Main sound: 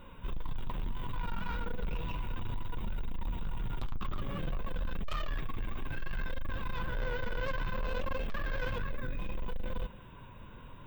mosquito